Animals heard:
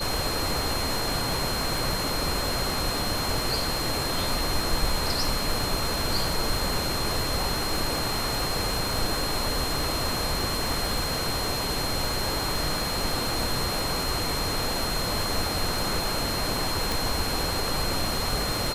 Dusky Flycatcher